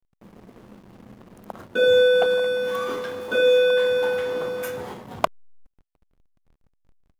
This is a common middle school High school Bell Tone Like my other one but shorter
keys, instrument, common, horror, sound, hammer, harp, tone, string, tension, School, hit, sustain, piano, spooky, acoustic, hand-inside, pedal